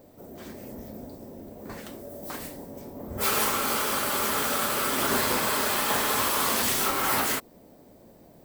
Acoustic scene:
kitchen